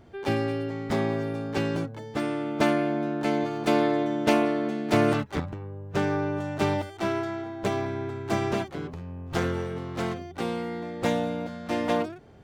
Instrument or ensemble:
acoustic guitar